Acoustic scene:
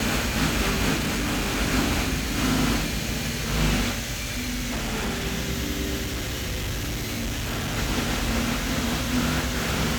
cafe